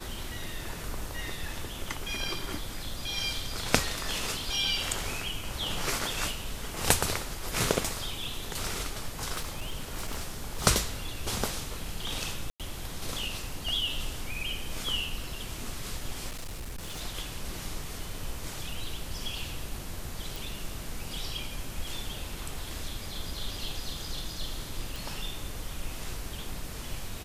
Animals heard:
Blue Jay, Ovenbird, Red-eyed Vireo, Scarlet Tanager